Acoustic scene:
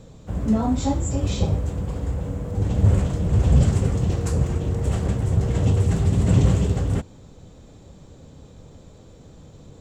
bus